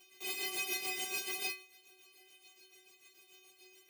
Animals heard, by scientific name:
Poecilimon thoracicus